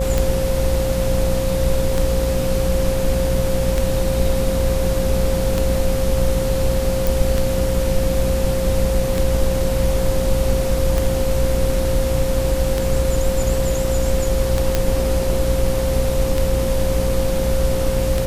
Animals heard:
Black-and-white Warbler, Winter Wren